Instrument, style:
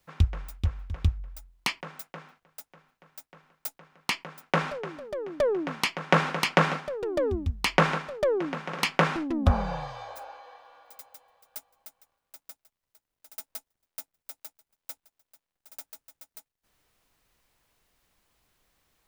drum kit, hiphop